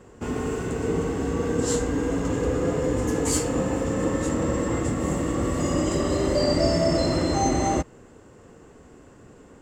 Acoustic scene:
subway